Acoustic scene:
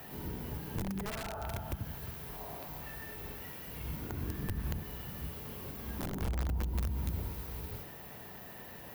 elevator